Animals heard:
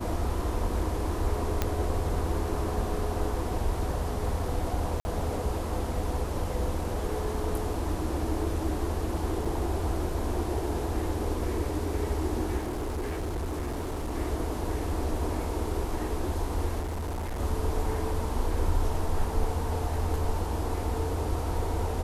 Mallard